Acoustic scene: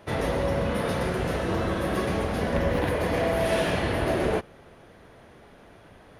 crowded indoor